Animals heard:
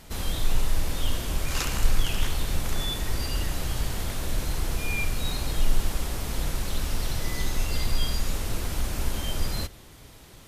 Black-throated Green Warbler, Hermit Thrush, Ovenbird, Red-eyed Vireo, Scarlet Tanager